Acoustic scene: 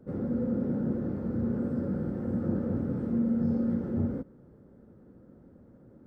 subway